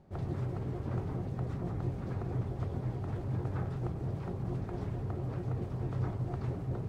SE MACHINES MILL's mechanism 07
One of the machines in watermill.
rec equipment - MKH 416, Tascam DR-680